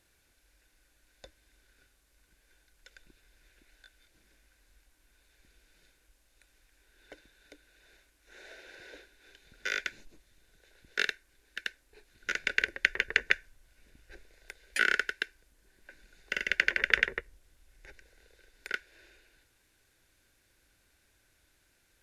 chair squeek
A chair squeaking